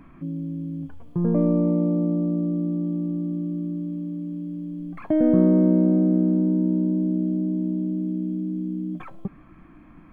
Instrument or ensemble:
electric guitar